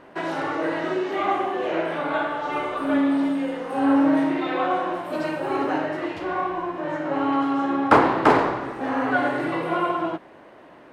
Łódzki Dom Kultury próba chóru 20.09.2018
20.09.2019: corridor in Łódźki Dom Kultury (Cultural Center in Łódź). The rehearsal of the local vocal band.
Cultural-Center, Poland, Polish, singing, song